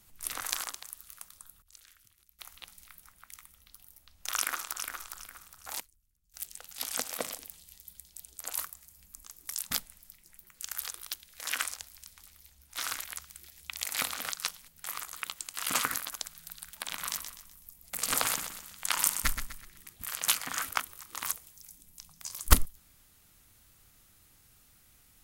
Ripping slimy squelching flesh(comp,lmtr,dns,Eq,lmtr)
This sound can be useful for sounding the effects associated with such non-humane acts as tearing flesh and actions like this. In fact, here you only hear the sounds of digging in a plate with mushrooms boiled for grinding in a meat grinder. The mushrooms were freshly picked. Yummy. Thus, not a single living thing was harmed during this recording. My stomach too.)))If it does not bother you, share links to your work where this sound was used.
arm, cinematic, crack, crunch, effects, film, flesh, gore, leg, movie, neck, sfx, slime, squish, suspense, tear